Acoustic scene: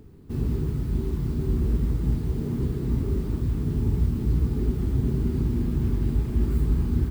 residential area